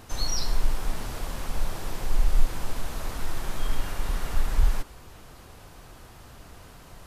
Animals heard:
Brown Creeper, Hermit Thrush